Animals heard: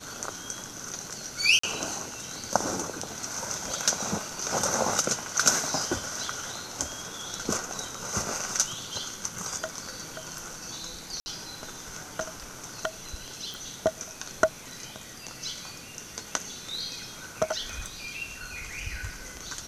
Apapane, Hawaii Creeper, Iiwi